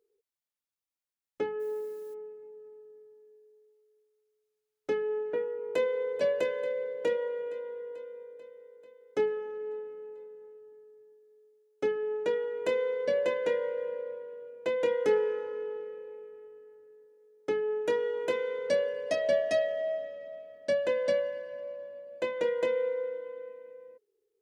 A bit of medieval various music that can be used for ambience in games or any other project.
Created by using a synthesizer and recorded with a Zoom H5. Edited with audacity.